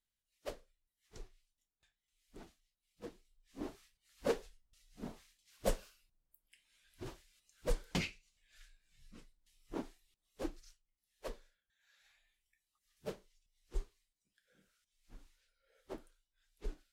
Swoops for fight etc
Some shwooshes i made for a shot film of mine